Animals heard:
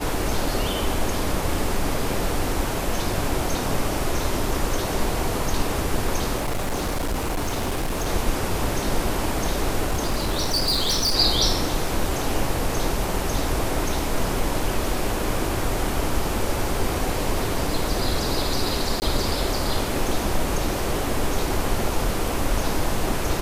Common Yellowthroat, Least Flycatcher, Ovenbird